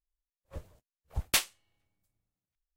whip (dry)
This whip effect is made up of two elements - the whoosh sound is a USB direct link cable twirled in the air. The Pop is a shortened recording of a BlackCat small firecracker - both recorded with a Sony ECM-99 Stereo microphone to SonyMD. No effects were added, other than to increase the volume, and fade out some of the room noise around the whip sounds.
environmental-sounds-research, field-recording, soundeffect